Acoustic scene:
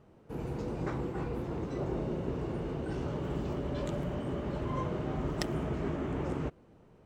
subway